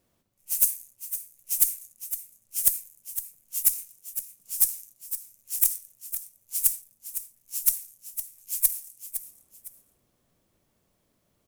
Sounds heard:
rattle (instrument), percussion, musical instrument, music